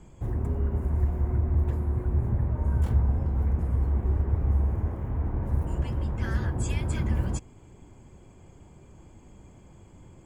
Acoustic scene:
car